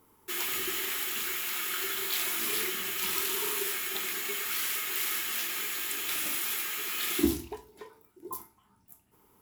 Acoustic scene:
restroom